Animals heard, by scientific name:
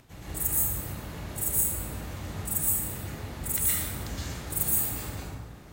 Pholidoptera griseoaptera